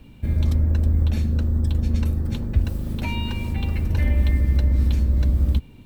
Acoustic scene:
car